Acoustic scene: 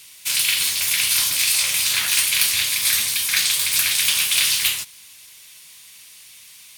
restroom